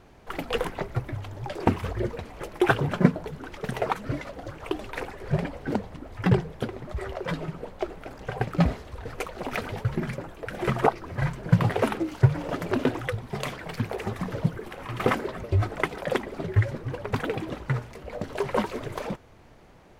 A stereo field-recording of glugging waves on a lake shore.Recorded on the lee side of the lake at the base of a cliff which has an undercut before entering the water. Recorded by traversing out on the cliff, leaning out and hanging by my left fingertips while pointing the recorder at the source. Zoom H2 front on-board mics.